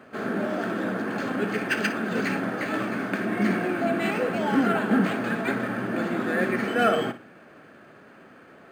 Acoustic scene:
residential area